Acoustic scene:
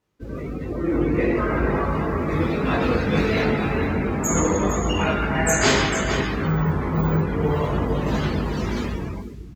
crowded indoor